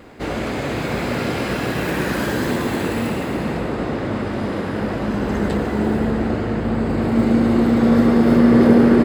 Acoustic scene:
street